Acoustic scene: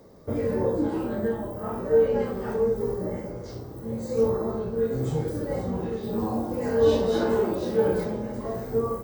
crowded indoor